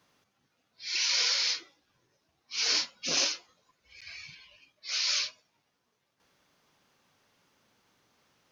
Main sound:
sniff